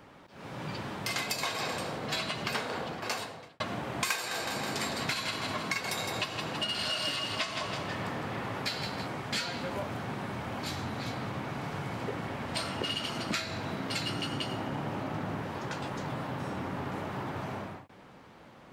Fer-Bruits2
Manipulation of metal stuff in a building site recorded on DAT (Tascam DAP-1) with a Rode NT4 by G de Courtivron.
building, iron, metal, noise, site, work